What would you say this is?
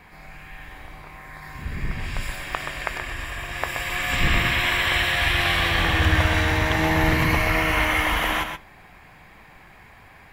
snowmobiles pass by nearish2
snowmobiles pass by nearish
snowmobiles, pass, by